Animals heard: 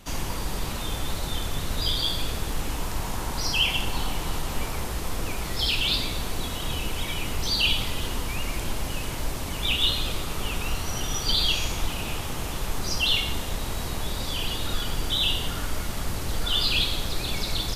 Black-throated Green Warbler, Ovenbird, Red-eyed Vireo, Rose-breasted Grosbeak, Veery, White-throated Sparrow